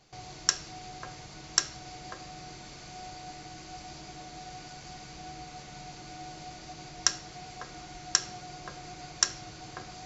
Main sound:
valve